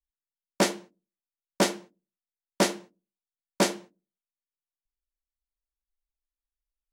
O Trashy Snare
I took a snare hit from a song I recorded on and tweaked the gate, eq, reverb. It's a vintage 4 inch wood snare.
trashy-snare, vintage-snare, gated-snare